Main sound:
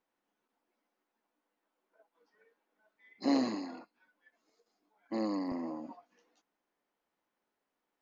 sigh